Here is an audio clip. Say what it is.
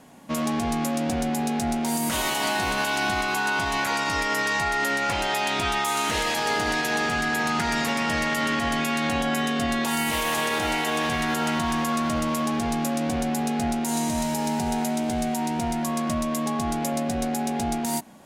Run Under The Sun
One of my older tracks from 2009 :) It's a 3-minute long inspirational experience showing the feeling of someone running to their dream!
action, dynamic, easy, fast, inspiration, light, race, rock, under, walk